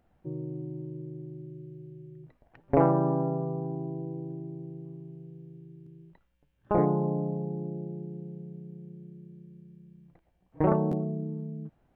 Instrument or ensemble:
electric guitar